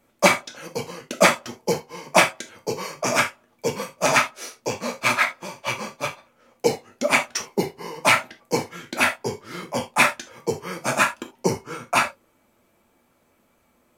Tribal-esque percussion beat. Strange chanting/breathing beat - all done with my vocals, no processing.